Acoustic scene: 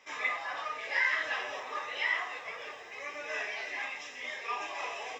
crowded indoor